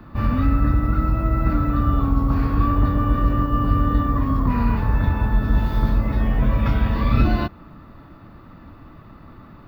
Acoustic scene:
car